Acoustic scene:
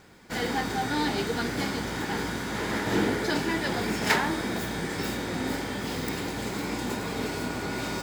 cafe